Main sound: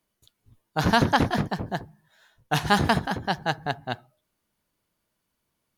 laughter